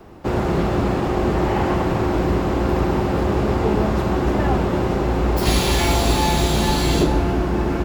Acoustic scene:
subway